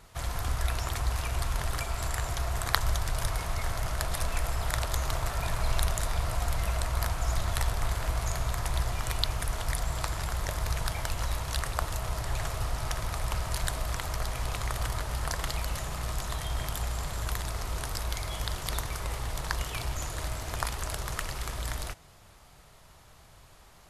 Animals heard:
Gray Catbird